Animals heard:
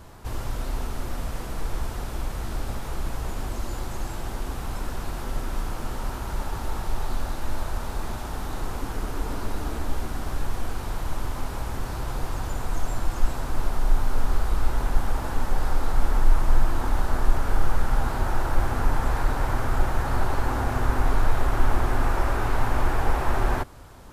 Blackburnian Warbler